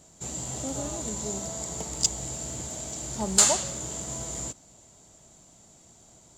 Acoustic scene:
cafe